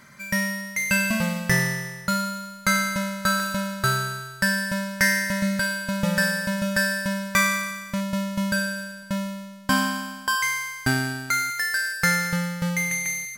Why don't you just DIE
Created via a neural network, science is great huh.
Chiptune 8 bit song
bits, music, electronic, nes, 8-bits, mario, electro, chiptune, beat, techno, loop, 8, house, eight, track, rhytm, bass, song, bit, bassy, sega, rhythmic, gabba, 8-bit